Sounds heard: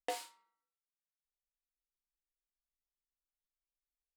snare drum, drum, percussion, musical instrument, music